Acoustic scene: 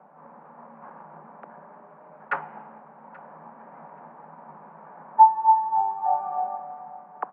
elevator